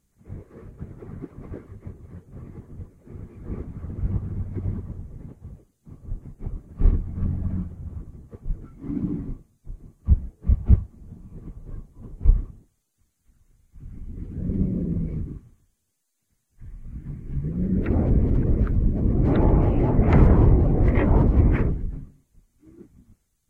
Wind Howling1
Wind howling on a windy eastern cost night. Yes, it contains lots of classic whistles and howls!